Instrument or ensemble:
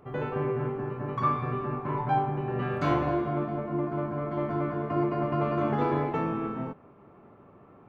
solo piano